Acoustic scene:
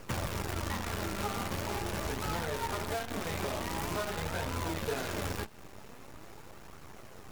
cafe